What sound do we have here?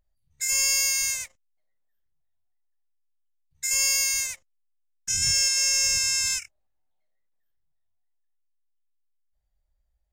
baby deer4
Sound of a fawn crying, made by changing the pitch and tempt of a lamb crying
forest-animal, fawn